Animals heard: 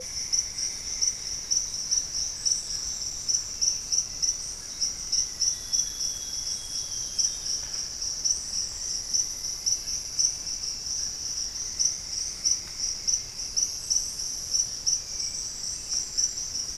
Amazonian Grosbeak, Black-faced Antthrush, Cinnamon-rumped Foliage-gleaner, Cinnamon-throated Woodcreeper, Hauxwell's Thrush, Plumbeous Antbird